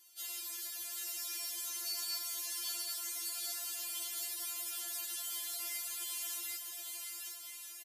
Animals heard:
Black-throated Green Warbler, Hermit Thrush, Red-eyed Vireo